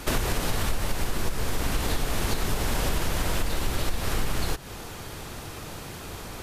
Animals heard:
Unknown